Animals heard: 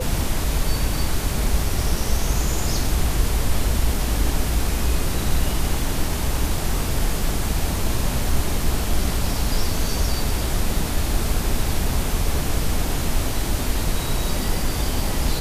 Black-throated Green Warbler, Hermit Thrush, Northern Parula, Winter Wren